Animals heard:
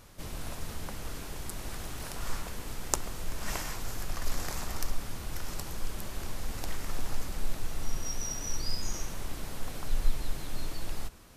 Black-throated Green Warbler, Yellow-rumped Warbler